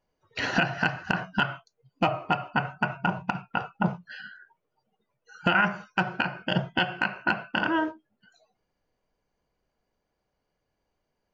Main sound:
laughter